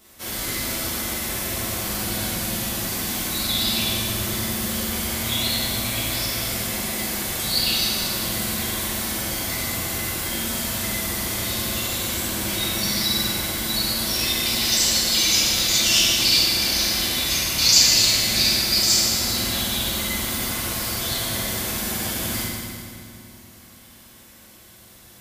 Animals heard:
White-browed Sparrow-Weaver